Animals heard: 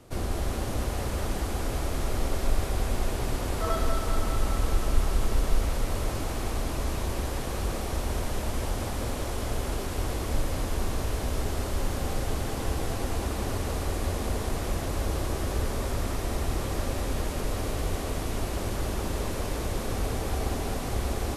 Canada Goose